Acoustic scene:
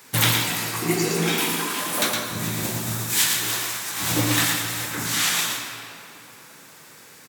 restroom